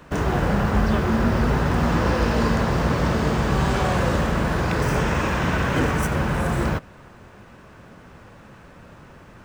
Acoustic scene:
street